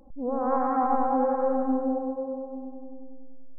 Medium pitched "alien moan," FM synth with sweeping vocal formant filtering, vibrato at end. (MIDI 60)
horror, alien, formant, sound-effect, instrument, synth, sci-fi